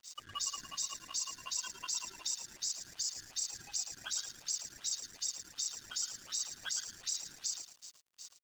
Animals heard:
Black-faced Antthrush, Buff-breasted Wren, Gray-fronted Dove, Ruddy Pigeon, Rufous-fronted Antthrush, Spot-winged Antshrike